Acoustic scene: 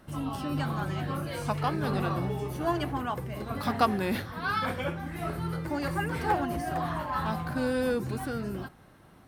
crowded indoor